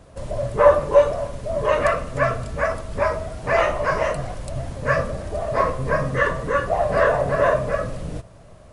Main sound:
dog bark